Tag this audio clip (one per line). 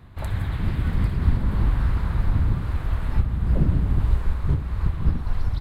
city
soundscape
background-sound
ambiance
general-noise